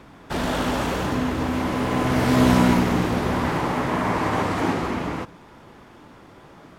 4ch surround recording of the Ulica branitelja Dubrovnika in Dubrovnik / Croatia. It is early afternoon in high summer, lots of traffic, cars scooters, buses and pedestrians, are passing.
Recorded with a Zoom H2.
These are the FRONT channels of a 4ch surround recording, mics set to 90° dispersion.